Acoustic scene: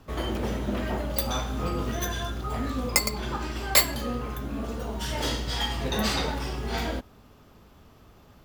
restaurant